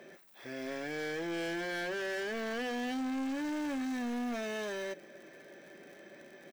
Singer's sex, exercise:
male, scales